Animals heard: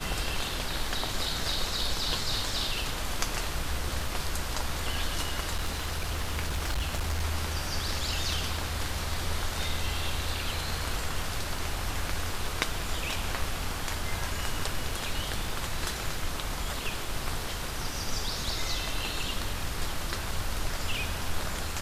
Black-throated Blue Warbler, Chestnut-sided Warbler, Eastern Wood pewee, Ovenbird, Red-eyed Vireo, Wood Thrush